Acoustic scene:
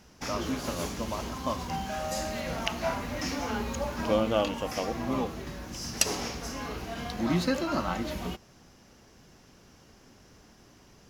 restaurant